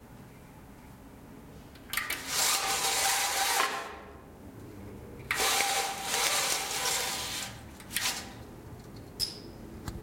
Closing blinds OWI
Recorded with rifle mic. Closing bathroom blinds.
blinds, Closing, OWI